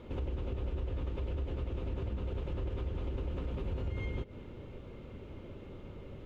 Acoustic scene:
bus